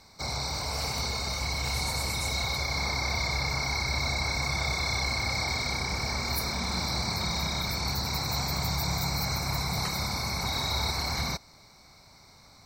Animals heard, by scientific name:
Oecanthus latipennis